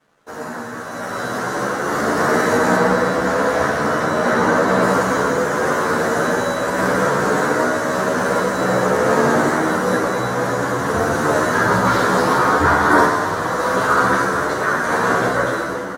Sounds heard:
toilet flushing, vacuum cleaner